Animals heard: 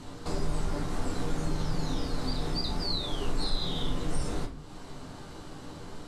Rufous-collared Sparrow